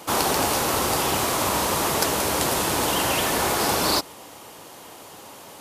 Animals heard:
Mourning Warbler, Red-eyed Vireo